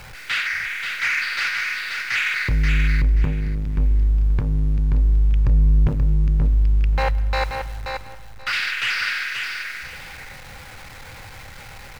beat46( 80bpm)
drum-loop, rubbish, beat, rhythm